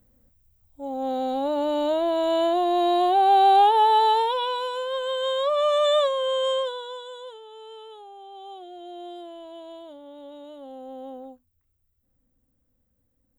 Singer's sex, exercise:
female, scales